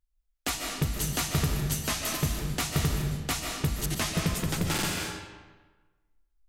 break beats loops 170